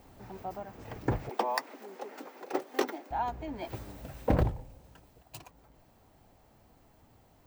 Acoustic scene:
car